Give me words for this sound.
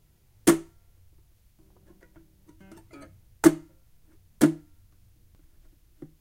Equipment: Tascam DR-03 on-board mics
Some guitar 'chk' sounds (produced by completely muting the strings), on a somewhat larger guitar with a 'deeper' sound than guitar 1.